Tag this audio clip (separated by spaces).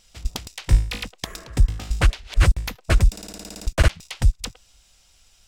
synthesizer chords digital samples sample melody video hit game loops drums awesome music sounds